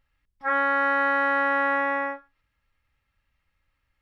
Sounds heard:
wind instrument and woodwind instrument, musical instrument, music